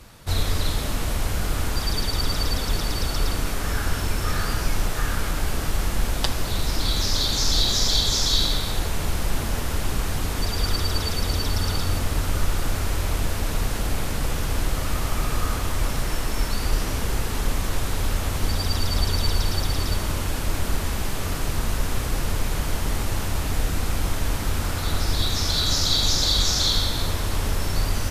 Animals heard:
American Crow, Black-throated Green Warbler, Dark-eyed Junco, Ovenbird